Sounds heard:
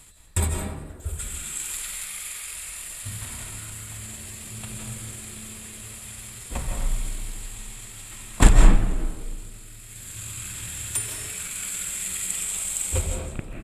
cutlery dishes, footsteps, microwave, running water, window open close